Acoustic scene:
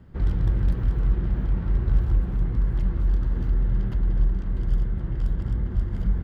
car